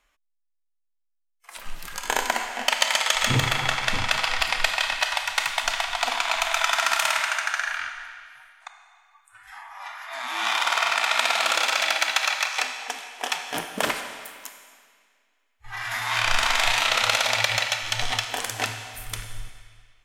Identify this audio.
Creaky Door - Processed
The sound of a creaky door, recorded with my Zoom H5.
Processing: noise-removal (ReaFir), mild compression/coloration (Molot VST), and convolution reverb (Reverberate Core; factory preset: Medium Plate TS).